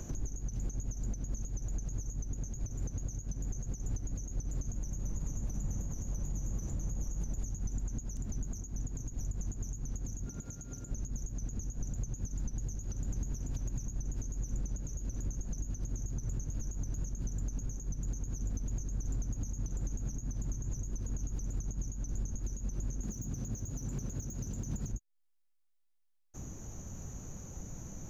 Industrial fan 3
Big industrial fan recorded by Lily Kinner.